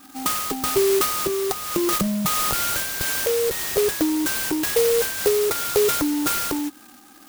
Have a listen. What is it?
Nord Lead 2 - 2nd Dump
backdrop, bass, bleep, electro, glitch, melody, resonant, rythm, soundscape